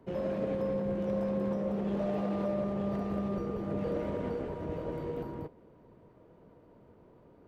absynth loop2
Ambiance recorded in Brighton blended with chimes and guitar tone.
120-bpm, chimes, f-minor, loop, noise